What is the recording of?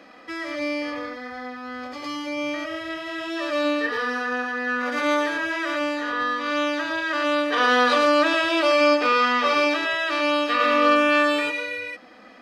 fiddle melody 04
yet more fiddle
field-recording, fiddle, melody